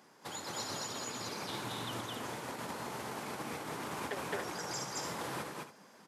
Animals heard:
Chestnut-sided Warbler, Common Yellowthroat, Song Sparrow